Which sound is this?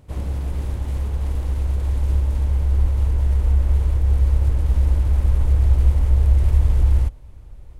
07.08.2011: eighth day of the ethnographic research about truck drivers culture. Rainy route between Kolding and Denmark and Gluckstadt in Germany. Somewhere on the motorway.